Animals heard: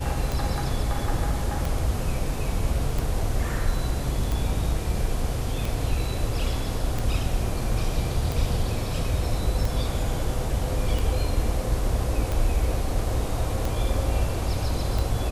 Yellow-bellied Sapsucker